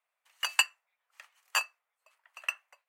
Some bottles moving.
Animation, SFX, Hit, Clink